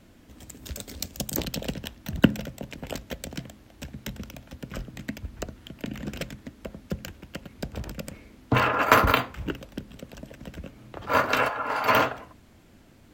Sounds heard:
keyboard typing, keychain